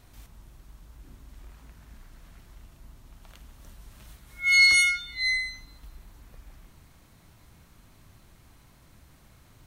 Gate Creak
The creaking of a gate at nighttime. Made using a gate. And darkness.
groan, spooky, eerie, gate, graveyard, horror, gothic, night, creak, hinge, metal